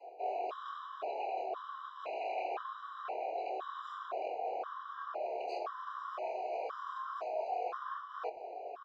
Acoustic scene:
bus